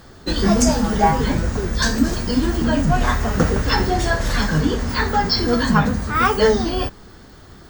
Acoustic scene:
bus